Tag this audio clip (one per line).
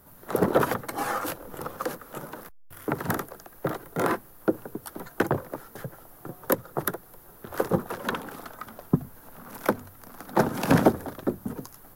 foley
handling
Wood